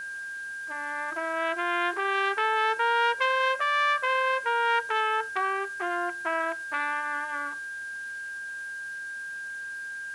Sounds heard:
trumpet, brass instrument, musical instrument, music